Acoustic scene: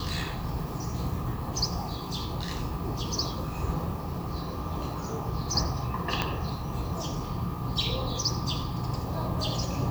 residential area